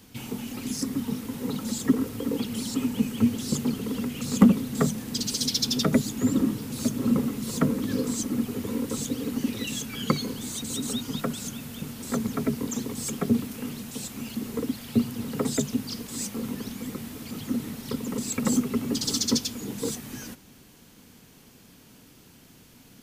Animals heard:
Gabar Goshawk, Mariqua Sunbird